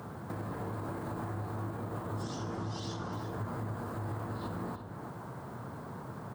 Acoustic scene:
park